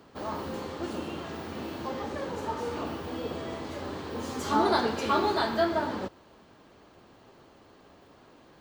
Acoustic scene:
crowded indoor